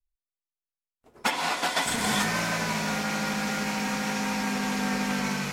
Car Ignition and Idle
Just turning over the engine, letting it run for a moment, then switching off.
ignition, start